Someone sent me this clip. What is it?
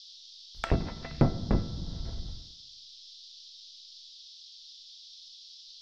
Explosive 1 v1 [DOD 130303]
army, artillery, attacking, bang, counter-strike, damage, destruction, destructive, explosion, explosive, gun, guns, kaboom, military, shot, tank, tnt, weapon